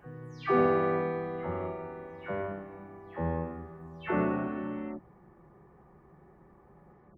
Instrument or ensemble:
solo piano